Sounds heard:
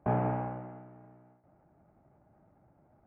piano, keyboard (musical), musical instrument, music